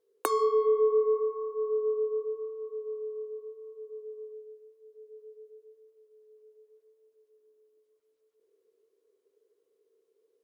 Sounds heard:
chink and clink, glass